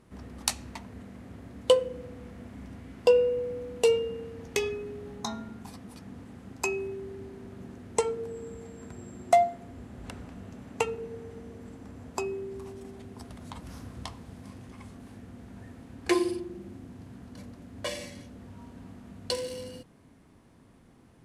Tokyo - Thumb Piano
Plucking and tapping a thumb piano in a Tokyo drum museum in May 2008. Recorded on a Zoom H4, light eq and compression added in Ableton. It's pretty rough, lots of room noise but wanted to post it cos is it useable. If you tune this down an octave and stick it through a gtr amp, you can get some cool double bass/piano type sounds going, and some atmospherics from the squeaks and clunks. Here's one I made earlier.